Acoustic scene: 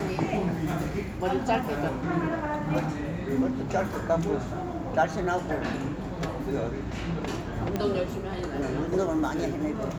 restaurant